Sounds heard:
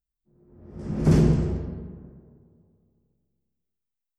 slam, door, domestic sounds and home sounds